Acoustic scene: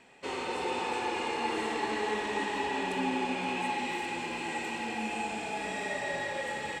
subway station